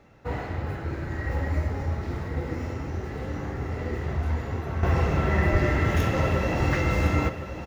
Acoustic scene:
subway station